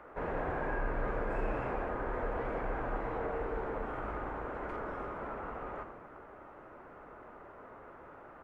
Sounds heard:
subway and metro and underground, rail transport, vehicle